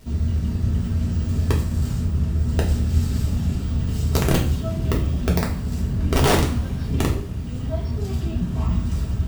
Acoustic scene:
bus